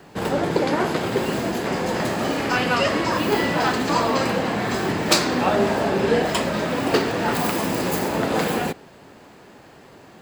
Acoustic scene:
crowded indoor